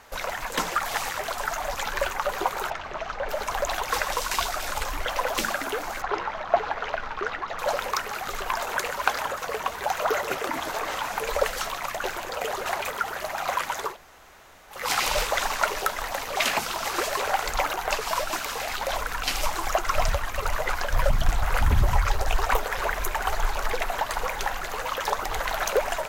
Field recording at Chemre Village, Ladakh, India. Recorded by Sony PCM-D1.